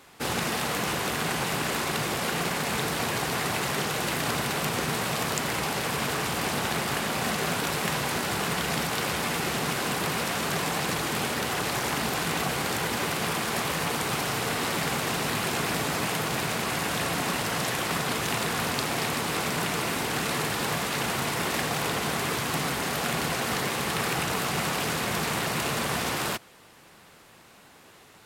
Ambiance Waterfall Small Close Loop Stereo
Waterfall - Small Size - Close Recording (loop)
Gear : Sony PCM D100
field-recording, water, loop, relaxing, pcmd100, ambiant, nature, recording, clean, flow, stream, sony, watefall, close, creek, ambient